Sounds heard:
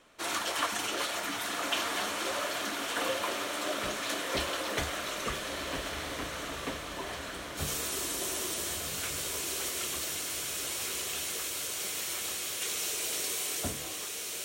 footsteps, running water, toilet flushing